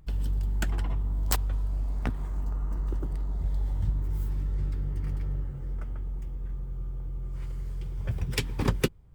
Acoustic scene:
car